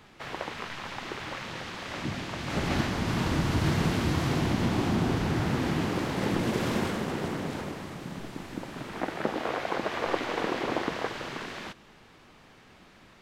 Waves On Pebble Beach
A stereo field-recording of waves breaking on a pebble beach. Zoom H2 rear on-board mics, handheld close to the water's edge and pointing down towards the breaking waves and foamy backwash. No birds or vessels. Recorded on a cold and foggy day.
pebbles, sea, stereo, waves